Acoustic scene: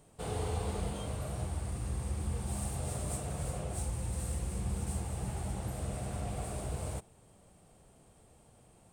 bus